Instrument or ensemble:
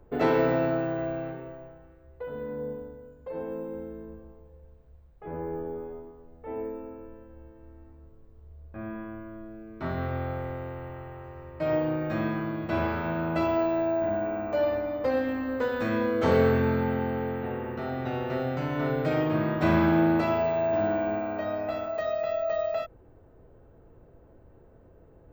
solo piano